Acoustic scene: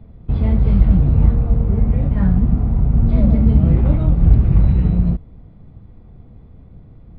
bus